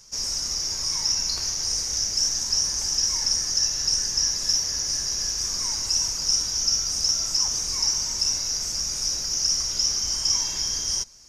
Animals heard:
Barred Forest-Falcon, Buff-throated Woodcreeper, Collared Trogon, Hauxwell's Thrush, unidentified bird